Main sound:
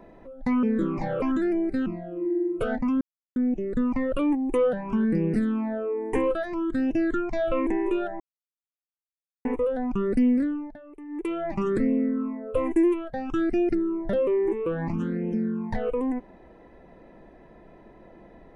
guitar